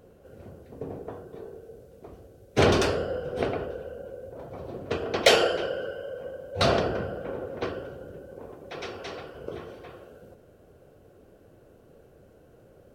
contact metal cage opening and closing locks horror sounds mono
This sound effect was recorded with high quality sound equipment and comes from a sound library called Metal Contact which is pack of 136 high quality audio files with a total length of 230 minutes. In this library you'll find different metal sound effects recorded with contact microphone.
clank, effect, closing, gear, tool, horror, opening, close, tools, contact, microphone, sound, mechanical, open, reverb, shake, metal, shaking, impact, metallic